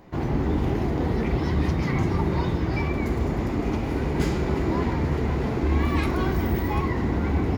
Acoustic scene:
residential area